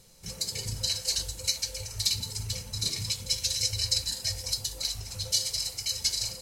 Gas Water Boiler
Recording of a relatively loud domestic gas boiler. The time clock is audible and clicks regularly. Recorded on a Wileyfox Storm phone.
ticking, bubbling, rumble, creak